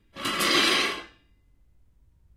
pans banging around in a kitchen
recorded on 10 September 2009 using a Zoom H4 recorder